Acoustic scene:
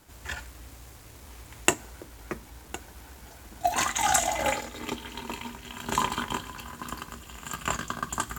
kitchen